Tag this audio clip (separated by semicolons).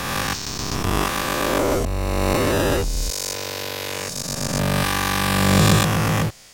virus; bit; error; drum; Glitch; robot; space; android; machine; rgb; robotic; artificial; art; databending; console; failure; spaceship; experiment; computer; system; droid; game; cyborg; command